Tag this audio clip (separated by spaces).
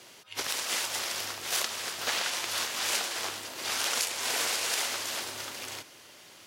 bush bushes noise shrubbery